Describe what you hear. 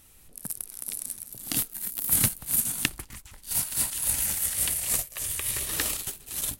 Queneau Carton 01
grattement sur un carton alveolé
pencil, paper, cardboard, scrape, scratch, scribble